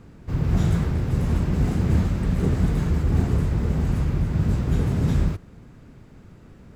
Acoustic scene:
subway